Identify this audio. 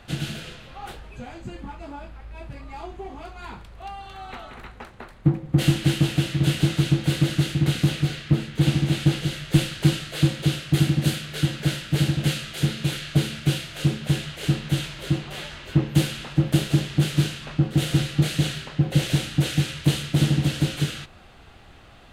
Chinese dragon dancing at Nathan Road, Hong Kong. (binaural, please use headset for 3D effect)
I recorded this binaural audio file on Nathan Road in Hong Kong, just when a Chinese dragon started to dance in front of the shops of this street.
You can hear the drummers playing while the dragon dances and jumps, and throws leaves and/or shinny papers from its mouth to bring good luck. You can also hear someone with a microphone, people talking and shouting when the dragon jump or throw the leaves or the shinny papers, and in the background, traffic and sounds from the street.
(please note that a similar file is available on my home page, but recorded with stereo microphones)
Recorded in February 2019 with an Olympus LS-3 and Soundman OKM I binaural microphones (version 2018).
Fade in/out applied in Audacity.